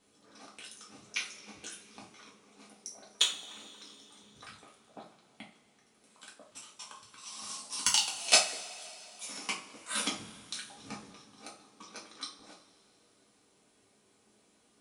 eat apple
Eating a very crunchy, juicy apple.